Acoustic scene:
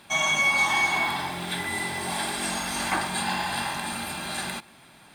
subway